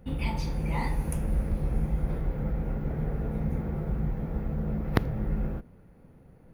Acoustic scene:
elevator